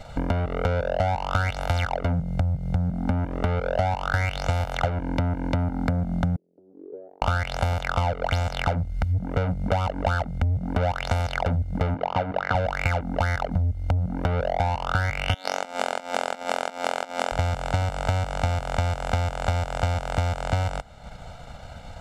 Monotron->OD808->Filter Queen->Ensemble